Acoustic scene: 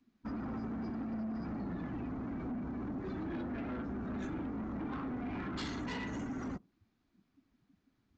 cafe